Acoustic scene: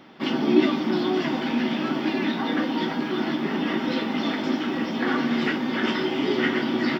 park